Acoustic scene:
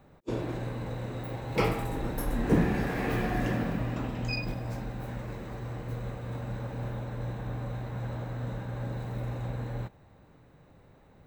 elevator